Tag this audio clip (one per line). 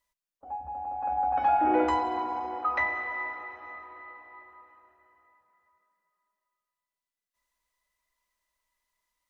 conclusion
exclamation-mark